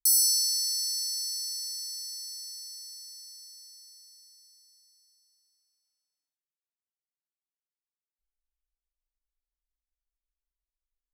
Mini-Cymbale-C3-1
Clean and long synthetic mini-cymbal in C (hi octave) made with Subtractor of Propellerhead Reason.
drums, percussion